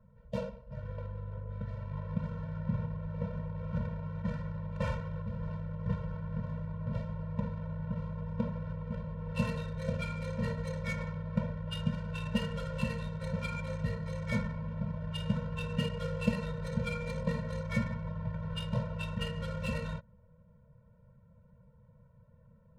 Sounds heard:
footsteps, microwave, phone ringing